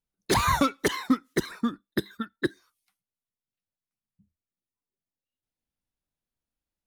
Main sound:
cough